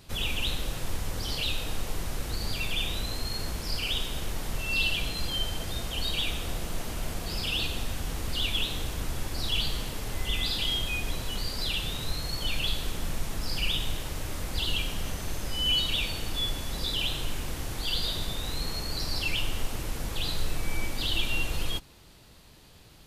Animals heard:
Black-throated Green Warbler, Eastern Wood pewee, Hermit Thrush, Red-eyed Vireo